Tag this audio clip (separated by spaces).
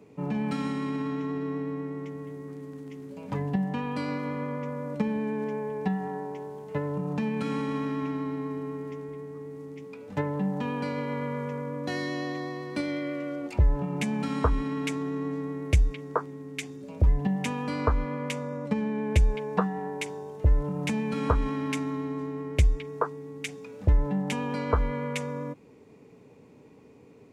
beats loops percs music acoustic lofi guitar lo-fi loop drum-loop drum groovy song